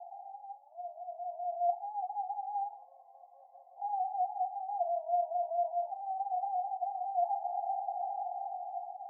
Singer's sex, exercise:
female, arpeggios